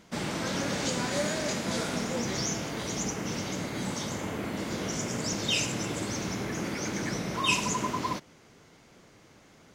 Stereo Recording 5 minutes of ambiance sound from Samutprakarn Thailand at 07:15am by Pair of Superlux condensers microphone through EMU-404 with EQ Adjustment to reduce noisy from this cheapest MIC.